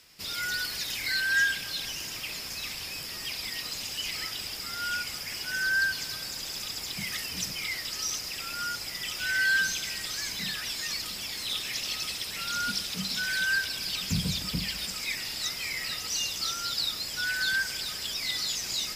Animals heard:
Black Cuckoo